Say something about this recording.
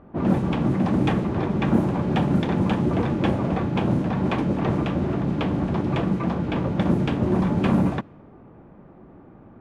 Water milll - millstone and gears
These sounds come from a water mill in Golspie, Scotland. It's been built in 1863 and is still in use!
Here you can hear the millstone grinding in the middle floor of the mill.
historic, machinery, mechanical, water-mill